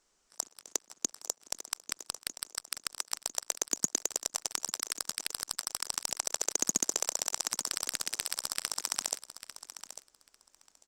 synthetic, cricket-like sounds/atmo made with my reaktor-ensemble "RmCricket"
atmosphere, glitch, clicks, cricket, ambient, synthetic